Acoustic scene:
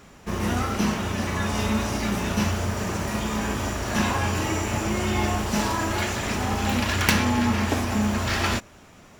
cafe